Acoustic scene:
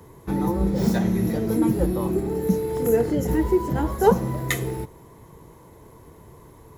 crowded indoor